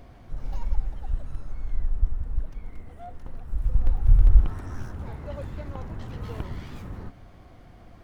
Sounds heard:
gull and seagull, bird, wild animals, animal